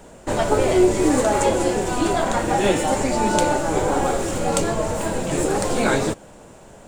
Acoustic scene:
crowded indoor